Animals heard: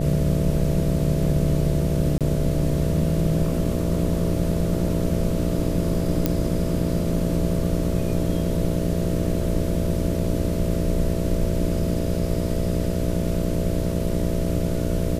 Dark-eyed Junco, Hermit Thrush